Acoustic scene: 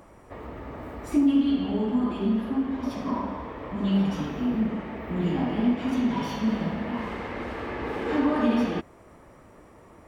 subway station